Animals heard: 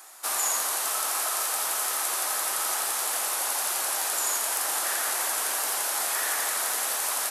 Brown Creeper